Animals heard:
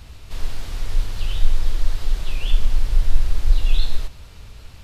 Red-eyed Vireo